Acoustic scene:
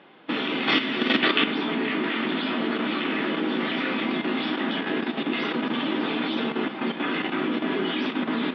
park